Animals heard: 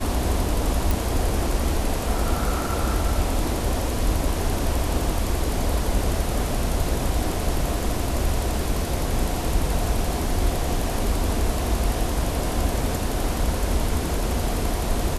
Downy Woodpecker